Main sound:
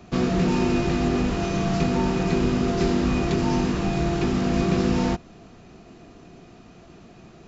slide rail